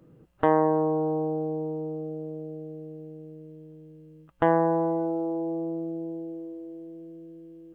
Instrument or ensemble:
electric guitar